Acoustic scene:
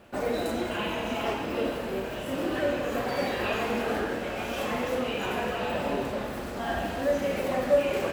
subway station